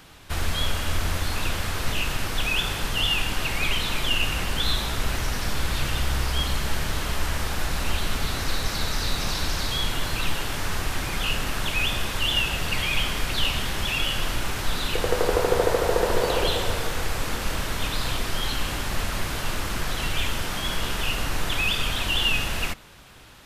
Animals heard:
Ovenbird, Pileated Woodpecker, Red-eyed Vireo, Scarlet Tanager